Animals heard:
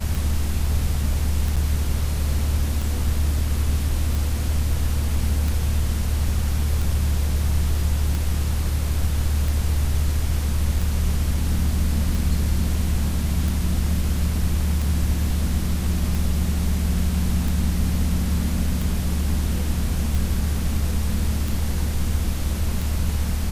Black-throated Green Warbler